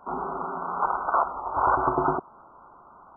near monster
dark, growl, monster